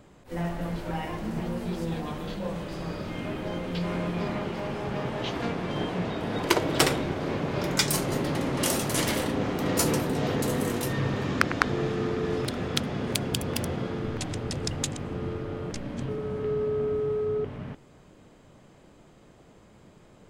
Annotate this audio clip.
A lover finds it hard to say goodbye at the airport.